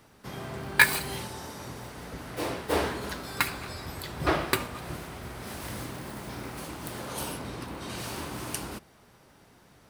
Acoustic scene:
restaurant